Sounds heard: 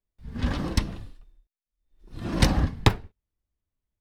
drawer open or close, domestic sounds and home sounds